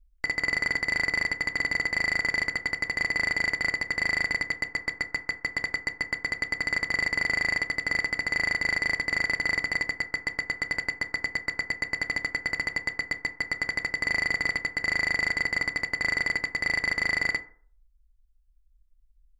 Simulated Geiger Counter Beeps
Geiger counter going crazy. Beep created in Audacity and sequence created in sox/bash.
Plaintext:
HTML:
contaminated, contamination, counter, fake, geiger, geiger-counter, nuclear, nuclear-waste, radiation, radioactive